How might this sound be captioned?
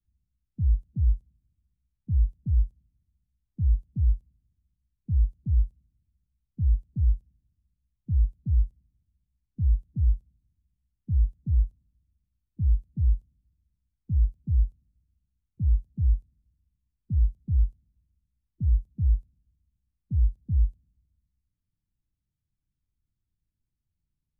heartbeat reverb1
Heart beat sound created in FL Studio.
beat, pulse, heartbeat, heart